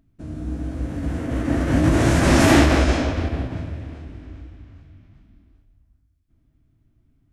Shock Cluster Hit (120 BPM)
Cinematic Shock Cluster Hit
Cluster, Effect, Hit, Movie